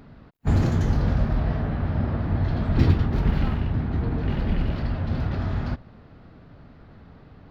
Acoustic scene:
bus